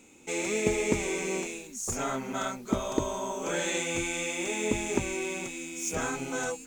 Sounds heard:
human voice